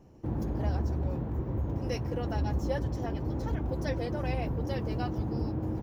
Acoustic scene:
car